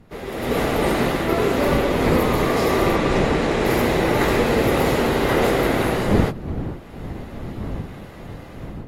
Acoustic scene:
subway station